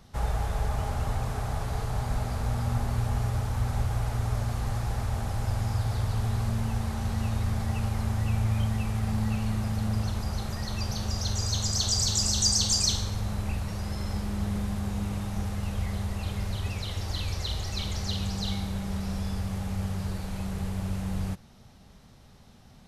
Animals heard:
Northern Cardinal, Ovenbird